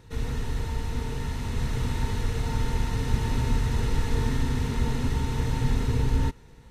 Edited version of one of my inside of a water cooler bottle recordings processed with Paul's Extreme Sound Stretch to create a ghostlike effect for horror and scifi (not syfy) purposes.
spooky, ghost, haunting, paranormal, evil, scary, texture, demonic, bubble, stretch